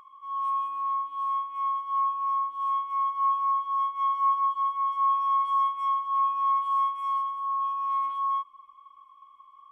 Wineglass Ringing (Finger on rim)
Running finger along the rim of a wineglass, producing a C#. Starts with a slow build, and ends abruptly when the glass is silenced by grabbing it.
eerie, high-pitch, ring, wineglass